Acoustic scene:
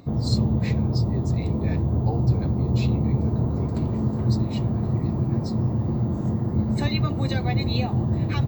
car